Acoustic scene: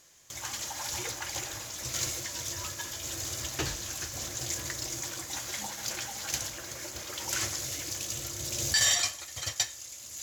kitchen